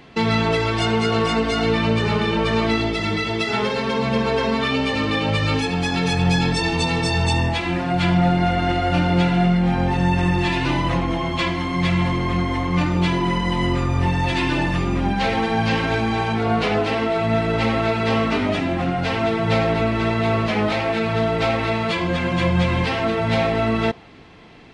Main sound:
violin